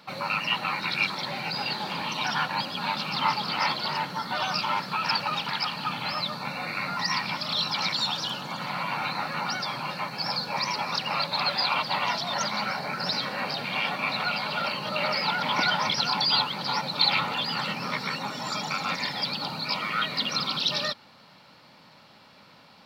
20060426.lobo.dusk.flamingoes
noises at a distance from a colony of flamingoes in the marshes, at dusk. Sennheiser ME62 into iRiver H120 / ambiente en una colonia de flamencos, al anochecer
birds, field-recording, flamingoes-colony, insects, marshes, nature, pond, spring